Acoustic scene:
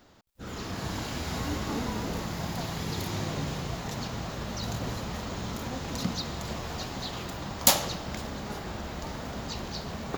residential area